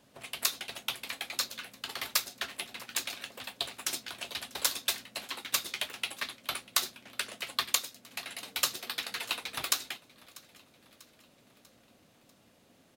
typing hyperactive
Extremely fast typing on a PC keyboard